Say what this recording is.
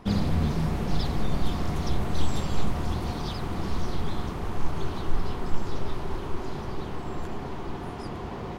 A sequenced recording of a 1961 Holden EK with door opening-closeing, strating up, reversing and driving off. Some birds and wind in backgound. Recorded in kumeu, near auckland in Aotearoa, new zealand.